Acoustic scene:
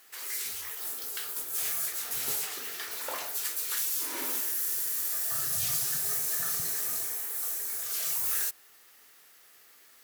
restroom